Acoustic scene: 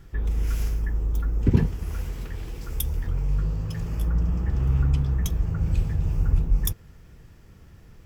car